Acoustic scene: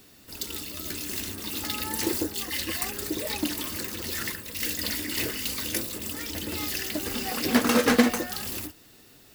kitchen